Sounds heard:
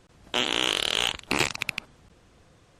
fart